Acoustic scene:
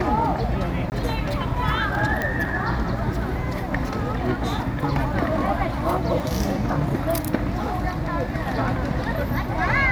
park